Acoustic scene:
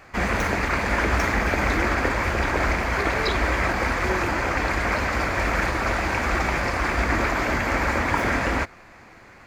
park